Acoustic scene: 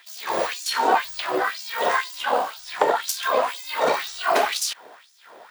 crowded indoor